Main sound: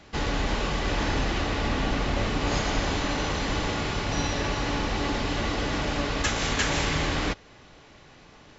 fan